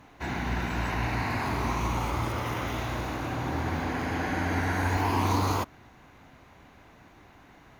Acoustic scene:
street